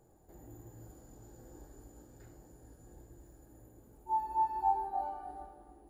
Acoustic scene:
elevator